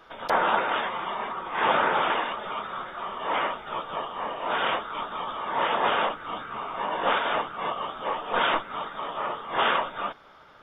tv static slowed down and looped kinda
tv static looped and slowed down kinda
performance, art, MTC500-M002-s14